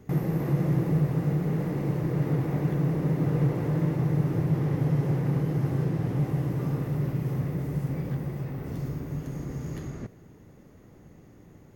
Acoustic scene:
subway